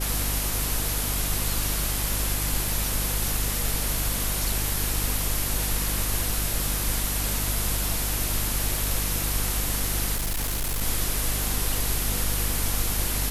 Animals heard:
Eurasian Skylark